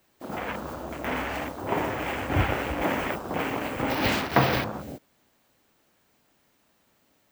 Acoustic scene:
elevator